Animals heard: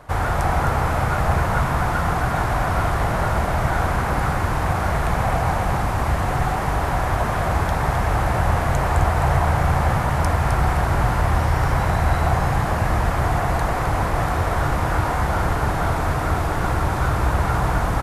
American Crow